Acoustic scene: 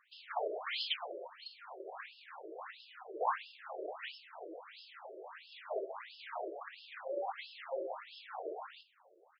restaurant